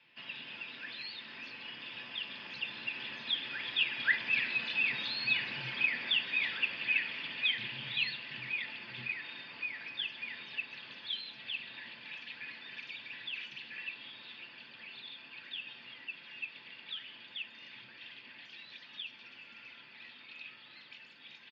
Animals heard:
Black-backed Puffback, Scarlet-chested Sunbird